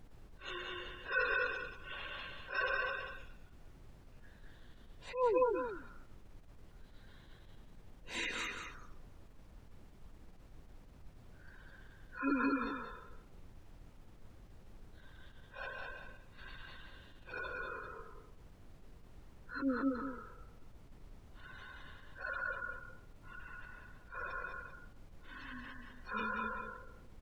huff and puff
needed some tired huffing and puffing for a video project
exercise, exhausted, panting, tired, breath, puff, breathing, huff, heaving, heavy, exhale, breathe